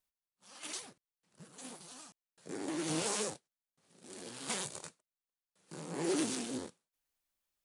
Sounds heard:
zipper (clothing), domestic sounds and home sounds